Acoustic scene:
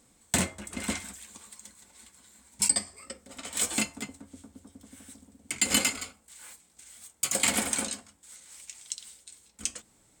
kitchen